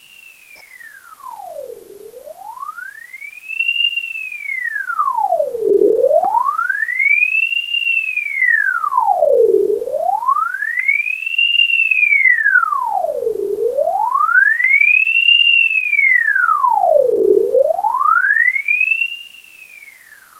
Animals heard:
Hawaii Amakihi